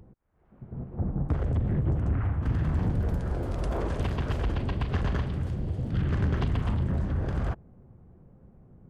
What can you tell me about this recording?
[BG] Combat
A very brief combat zone background clip.
It was made to be played very low in the background, just to support the foreground action of a short transitional scene. So there is not a lot of in-your-face action. Mostly a rolling rumble to represent distant off screen elements, and mid-distant small arms fire.